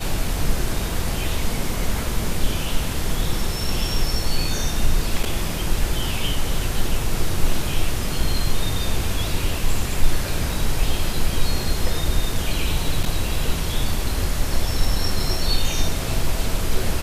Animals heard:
Black-capped Chickadee, Black-throated Green Warbler, Blue Jay, Red-eyed Vireo, Winter Wren